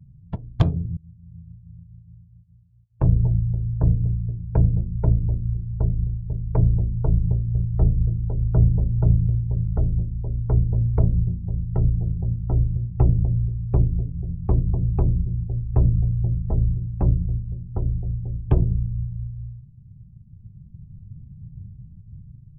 For this I mixed a low (-12 semitones) and a normal (unedited) version of the 17 inch drum. Playing a beat at 120 bpm. No reverb. 1 rhythm by hand, 1 with fingers and hand, and one with mallet.
Recorded with a SM58 in a sound-treated room.